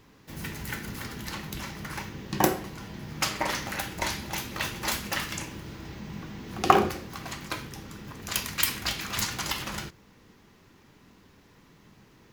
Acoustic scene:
restroom